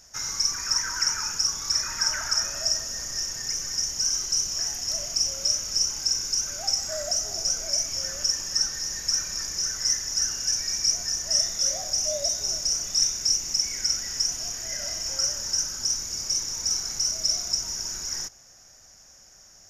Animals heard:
Buff-throated Woodcreeper, Collared Trogon, Golden-crowned Spadebill, Gray Antwren, Grayish Mourner, Plumbeous Pigeon, Ringed Woodpecker, Russet-backed Oropendola, Thrush-like Wren, Undulated Tinamou, Wing-barred Piprites, Yellow-margined Flycatcher, unidentified bird